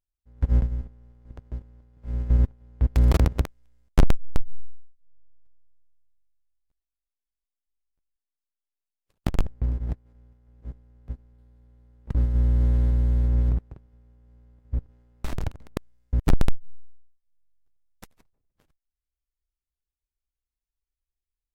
random cable noise
Random noise from fiddling around with a cable I was recording with
Recorded like this, it was kinda ridiculous but very fun:
iPhone -> 1/8" to RCA cable -> used one of the RCA outputs -> RCA to 1/4" adapter -> Scarlett 2i2 -> ProTools
cable, electric, electrical, noise, random